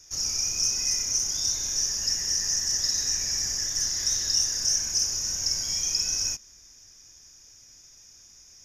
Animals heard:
Buff-throated Woodcreeper, Dusky-capped Flycatcher, Fasciated Antshrike, Hauxwell's Thrush, Piratic Flycatcher